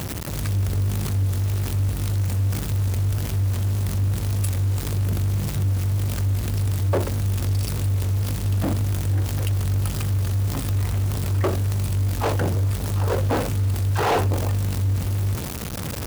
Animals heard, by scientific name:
Ephippigerida areolaria